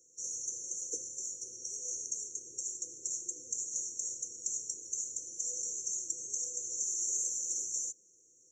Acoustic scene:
car